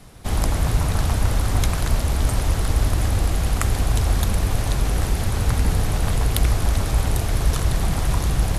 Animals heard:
unidentified bird